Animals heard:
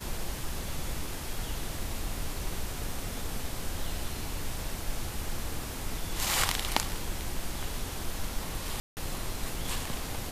Red-eyed Vireo